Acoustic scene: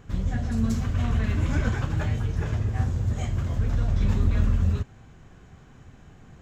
bus